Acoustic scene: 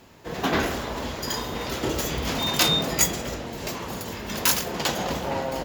restaurant